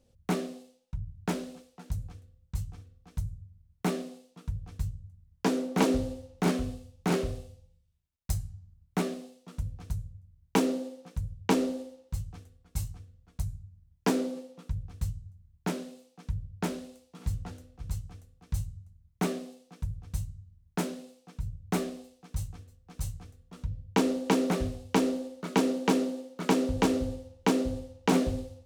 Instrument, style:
drum kit, hiphop